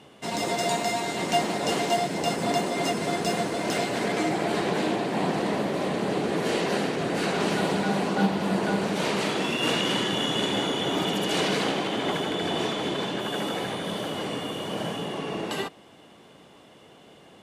34th St Sound Installation Subway Take 2
Sounds of the art installation in 34th Street subway station as trains go past.
34th, ambience, ambient, art, atmosphere, city, field-recording, installation, new, noise, nyc, soundscape, street, subway, trains, york